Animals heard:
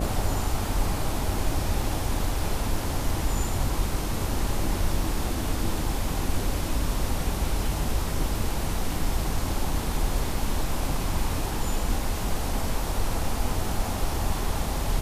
Brown Creeper